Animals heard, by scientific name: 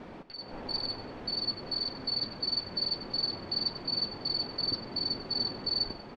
Gryllus bimaculatus